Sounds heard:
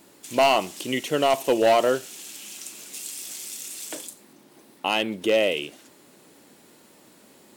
speech, human voice